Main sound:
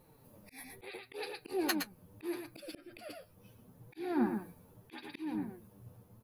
throat clearing